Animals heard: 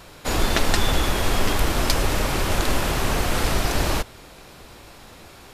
Song Sparrow